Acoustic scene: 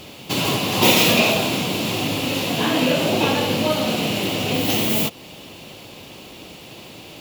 crowded indoor